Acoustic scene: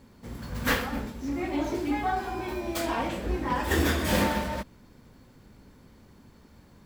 cafe